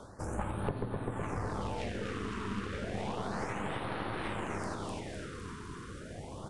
Preparing water for tea
Recording of ne filling a steel bowl in the kitchen.
Recorded using Rode fly mic connected to Samsung s9e.
filling, stove, sink, Tap, water, steel, Kitchen, bowl, running